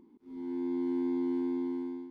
////////// Made using Audacity (only) :
Generate 2 wave forms
Sine - 261,6 Hz
Sine - 261,6 Hz
Increased the height of the second wave form from F to A#/Bb
Mixed them on one track
Normalized the track to -0.10 dB
Applied GVerb
Roomsize = 75,75 / Reverb time = 7,575 / Damping = 0,5 / Input Bandwidth = 0,75 / Dry signal level (dB) = -70,0 / Early reflection level (dB) = 0,0 / Tail level (dB) = -17,5
Re-normalized the track to -0,10 dB
Applied long fade in and long fade out
Amplified the track to 13,7 dB
////// Typologie : Continue tonique (N)
////// Morphologie :
Masse : groupe de sons tonique amplifiés par l'écho
Timbre : Grave, Terne, Résonnant, Puissant
Grain : Rugueux
Allure : Pas de vibrato mais un écho
Attaque : Douce et Graduelle grace au fondu
Profil mélodique : une seule hauteur
Profil de masse / calibre : sons égalisés
bass, boat, Gverb